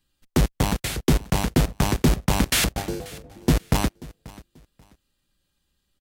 Drums loop Massive 125BPM
125bpm, drums, groove, loop, massive